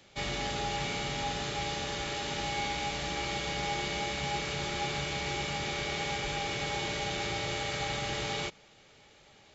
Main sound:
pump